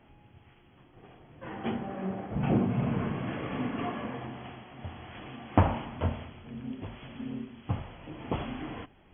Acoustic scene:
elevator